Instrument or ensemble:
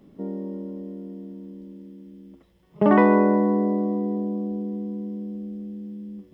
electric guitar